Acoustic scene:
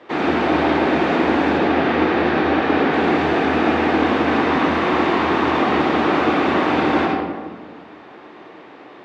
subway